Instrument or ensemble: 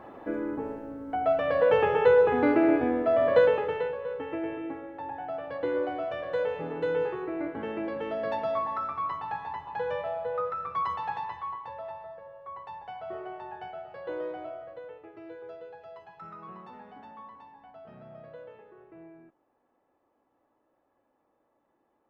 solo piano